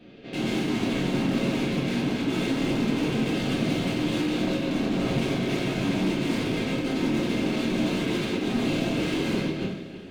Recorded myself pulling on a balloon on GarageBand and edited the sound to make it sound like static. Enjoy!
Balloon, GarageBand, Scratch, Static